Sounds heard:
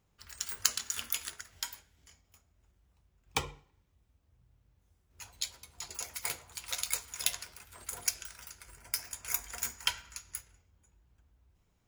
keychain, light switch